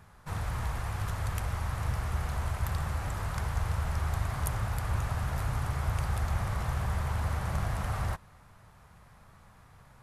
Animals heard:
Ovenbird